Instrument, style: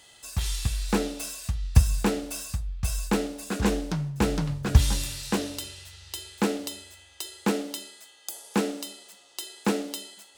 drum kit, jazz